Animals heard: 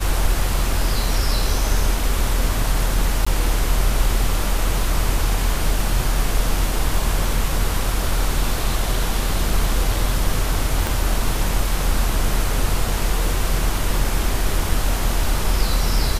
Black-throated Blue Warbler, Ovenbird